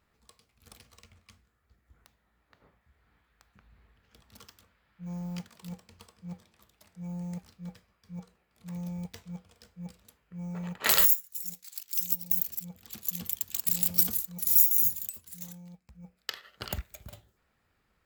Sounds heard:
keyboard typing, keychain, phone ringing